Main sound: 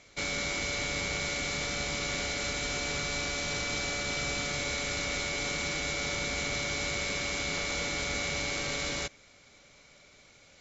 pump